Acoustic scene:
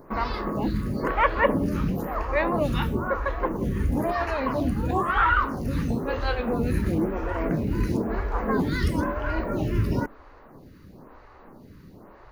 park